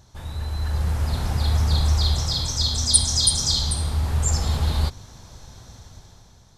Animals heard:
Black-capped Chickadee, Eastern Wood-Pewee, Ovenbird